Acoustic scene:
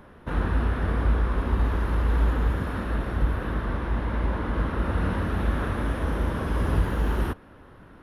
street